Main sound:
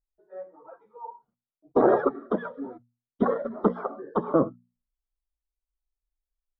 cough